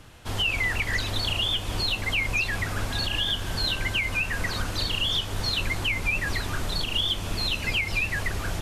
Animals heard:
Spotted Morning-Thrush